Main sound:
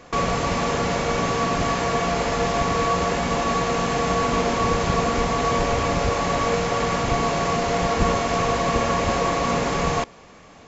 fan